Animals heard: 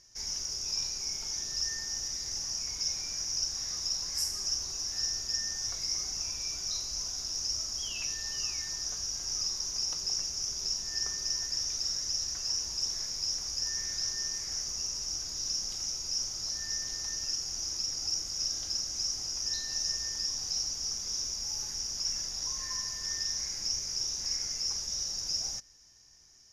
Black-tailed Trogon, Gray Antbird, Hauxwell's Thrush, Purple-throated Fruitcrow, Ringed Antpipit, Screaming Piha